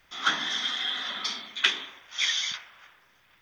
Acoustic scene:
elevator